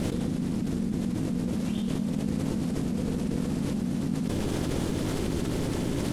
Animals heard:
Blue-headed Vireo